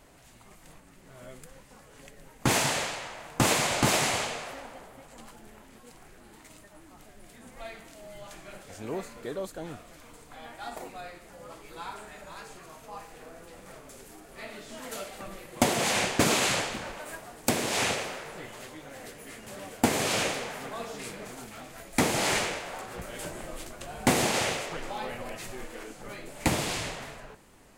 Version with parallel compression - for the extra Drama ;-) !
Recording of the tourist shooting range at the Cu Chi Tunnels, former hideout and supply system of the Vietcong Guerilla. Located north of Ho Chi Minh City / Vietnam.
Sounds of real rounds of AK47, M16, M60 and some other guns I can't specify.
Fun fact: one bullet is about 1.65$ (less for the small guns, more for the bigger ones), so in this recording, approximately 230$ were blown into the air ;-)
Date / Time: 2017, Jan. 09 / 12h43m